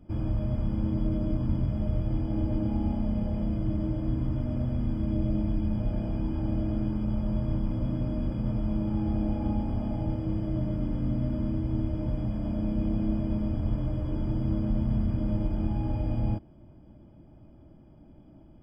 S L 2 Scifi Room Ambience 05
Ambience for a scifi area, like the interior of a space vessel.
This is a stereo seamless loop.
Ambience, Indoors, Room, Scifi, Tone, Turbine